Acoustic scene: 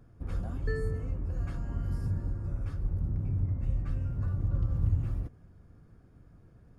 car